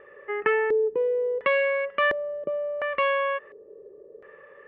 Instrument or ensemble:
electric guitar